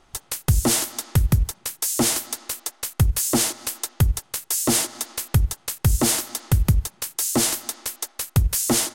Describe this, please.
Snarein2kickstepWHFullLOOP
179BPM, Bass, Beat, DnB, Dream, Drum, DrumAndBass, DrumNBass, dvizion, Fast, Heavy, Loop, Pad, Synth, Vocals